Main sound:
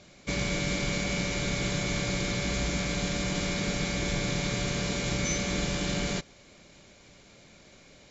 pump